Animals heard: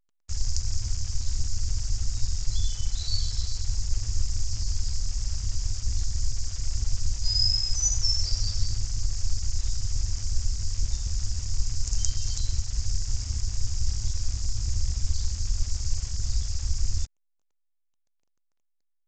Hermit Thrush, Red-eyed Vireo